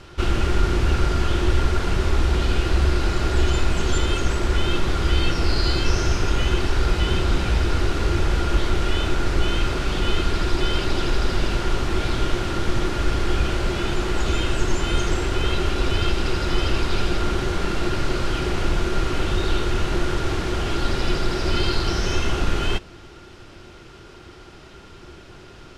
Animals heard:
Black-and-white Warbler, Black-throated Blue Warbler, Blackburnian Warbler, Dark-eyed Junco, Red-breasted Nuthatch, Red-eyed Vireo